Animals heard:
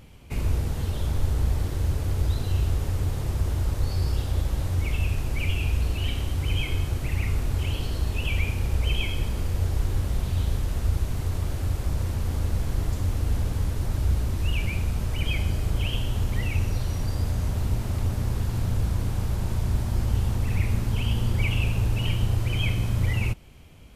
American Robin, Black-throated Green Warbler, Red-eyed Vireo